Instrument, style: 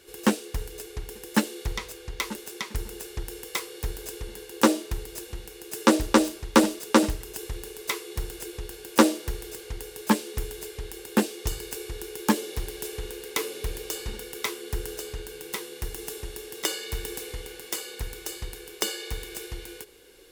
drum kit, latin